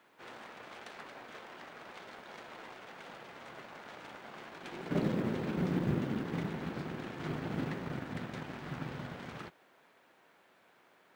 Thunder from 2nd floor balcony on laptap via usb mic.
thunder, storm, field-recording